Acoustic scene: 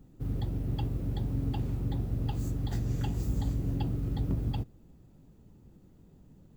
car